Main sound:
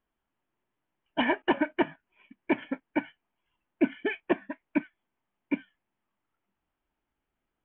cough